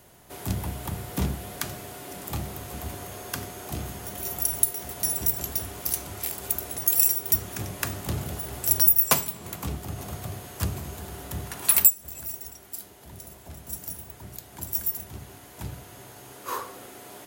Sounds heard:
keyboard typing, keychain, vacuum cleaner